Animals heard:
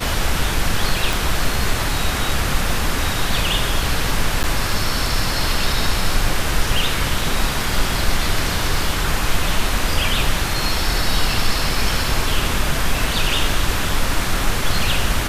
Black-capped Chickadee, Pine Warbler, Red-eyed Vireo